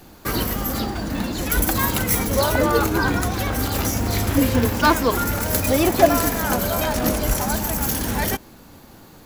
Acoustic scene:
park